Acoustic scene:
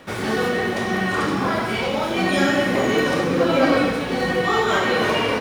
crowded indoor